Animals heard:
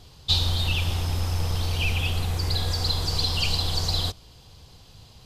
Ovenbird, Red-eyed Vireo